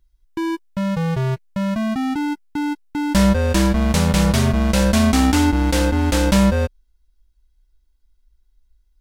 Pixel Song #6
Loop, Pixel